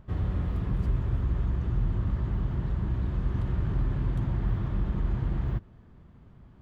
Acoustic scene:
car